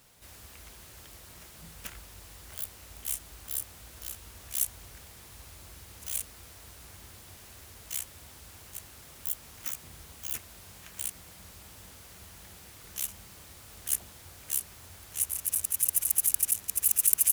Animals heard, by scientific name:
Chorthippus apricarius